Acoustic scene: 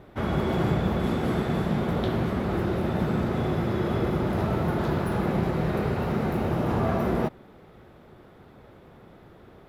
subway station